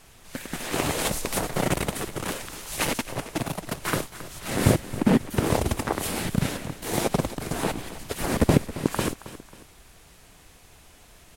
crunching snow
Walking through crunchy snow.
crunching, crunchy, footsteps, ice, snowy, walk, winter